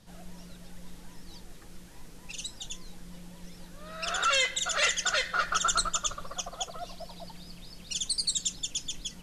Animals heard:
Chinese Hwamei, Erckel's Francolin, Hawaii Amakihi, Warbling White-eye, Wild Turkey